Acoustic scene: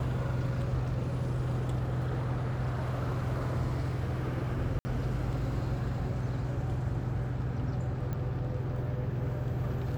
street